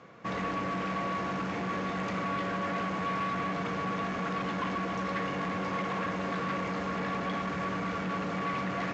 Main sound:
pump